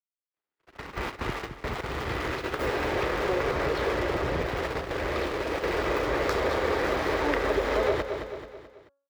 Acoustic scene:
residential area